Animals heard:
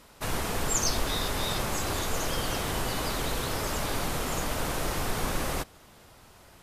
Mountain Chickadee